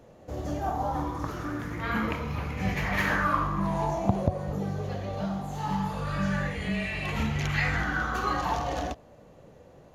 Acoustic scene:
cafe